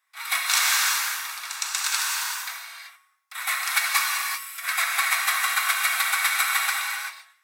delphis SUZUKI GSX 1100E-1
Cold Start Suzuki GSX 1100e engine sounds while the engine was cold.
1100e, gsx, coldstart, suzuki